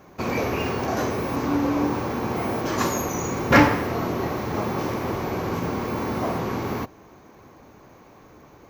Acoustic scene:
cafe